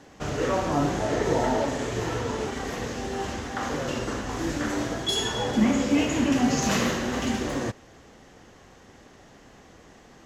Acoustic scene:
subway station